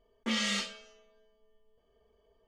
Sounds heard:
gong, percussion, musical instrument, music